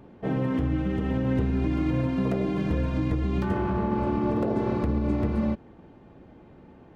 Thriller Documentary Pack #1
In fact, this record I added is not a carefully watched record. It's an arrangement I made overnight. I did, though, because I thought the lovers would come out. It's a little nervous. Maybe a mysterious event can be used in a documentary or presentation. If you want to improve it I can make some effects and editing. Bon Appetit :)